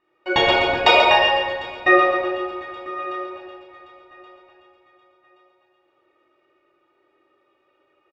I made these sounds in the freeware midi composing studio nanostudio you should try nanostudio and i used ocenaudio for additional editing also freeware
sound, event, sfx, intros, startup, bootup, desktop, intro, effect, application, clicks, bleep, game, blip, click